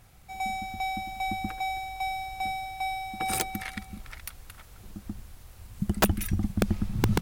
Various Int. Car Noises
Car noises. Dings, windows, door open close
door, close, window, open, car, dink